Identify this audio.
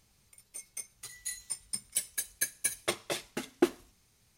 Hitting glass objects